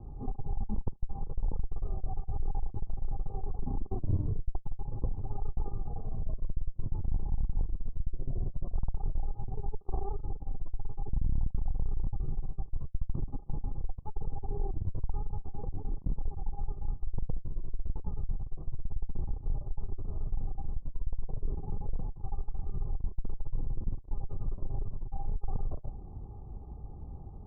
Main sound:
mosquito